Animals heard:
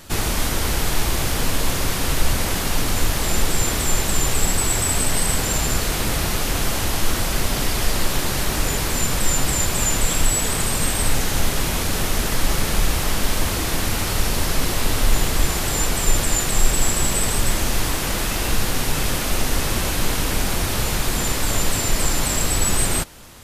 Golden-crowned Kinglet, Red-breasted Nuthatch